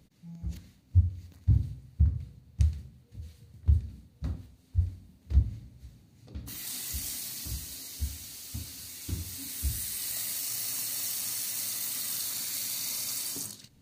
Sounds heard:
footsteps, phone ringing, running water